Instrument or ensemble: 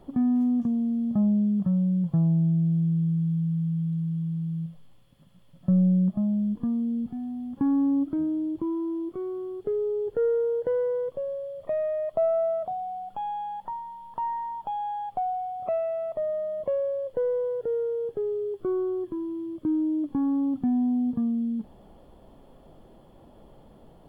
electric guitar